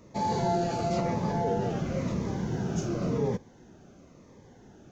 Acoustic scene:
subway